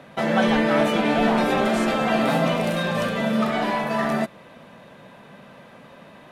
minutes before starting concert by Macau Chinesse Orchestra